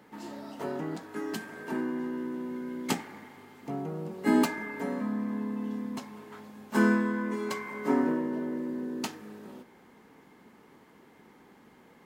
Uneek guitar experiments created by andy
Guitar, instrumental, strings